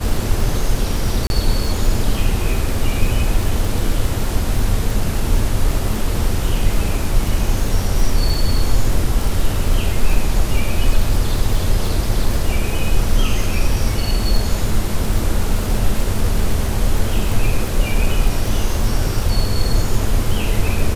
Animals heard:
American Robin, Black-throated Green Warbler, Ovenbird